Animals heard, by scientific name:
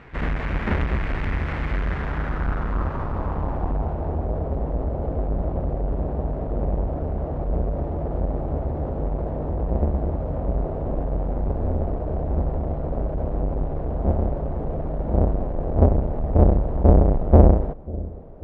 Chorthippus acroleucus